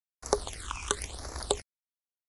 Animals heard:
Veery